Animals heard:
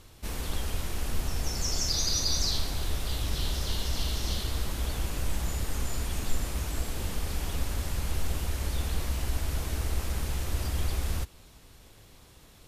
Blackburnian Warbler, Chestnut-sided Warbler, Ovenbird, Red-eyed Vireo